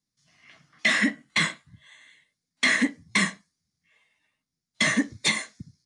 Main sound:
cough